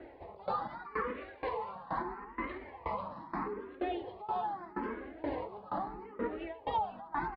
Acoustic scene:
park